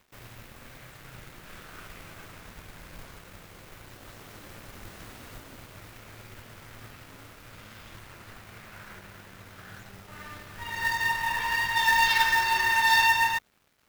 Barn Noise
Strange noise that emanated from a barn that was being built on the Somerset/Wiltshire border. Possibly created by the machine laying the flooring. Also wind, some distant traffic, birdsong.